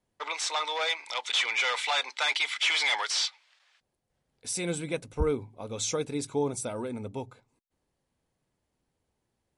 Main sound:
speech